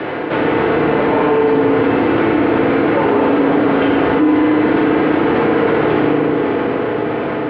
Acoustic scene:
subway station